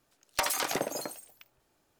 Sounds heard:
shatter, glass